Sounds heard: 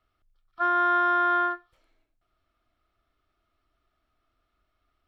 wind instrument and woodwind instrument, musical instrument, music